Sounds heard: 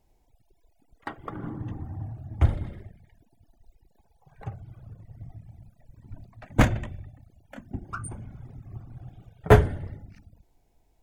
drawer open or close, domestic sounds and home sounds